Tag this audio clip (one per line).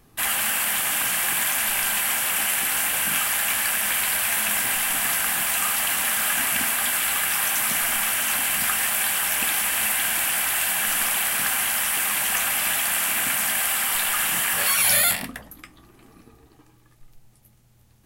bath
bathroom
drain
faucet
sink
water